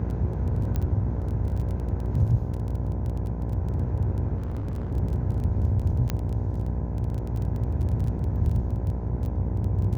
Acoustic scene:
car